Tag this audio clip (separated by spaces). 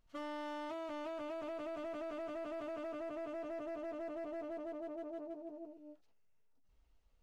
tenor-sax saxophone sampled-instruments vst